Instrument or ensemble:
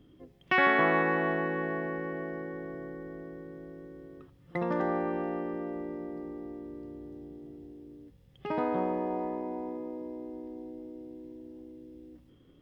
electric guitar